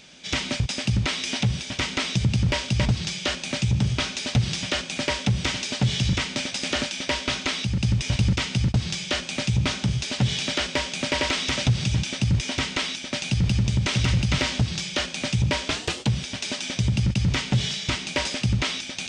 amen break mashed 164bpm
4 bars of sliced and then altered amen break from my unreleased tune.
break, amen